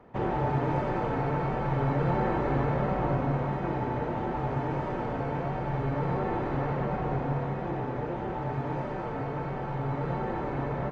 Here's a bit of excessively dramatic music that might make good entrance music or something. Who can say? Anyway, it's done know. Make of it what you will.